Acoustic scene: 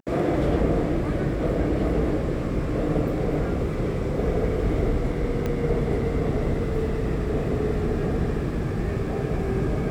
subway